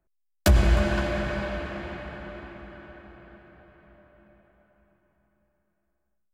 (Warning! Loud) sound made using lmms and audacity.